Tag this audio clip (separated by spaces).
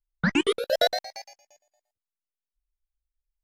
game gameaudio indiegame sfx Soundeffects